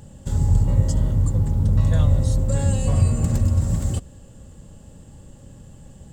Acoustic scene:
car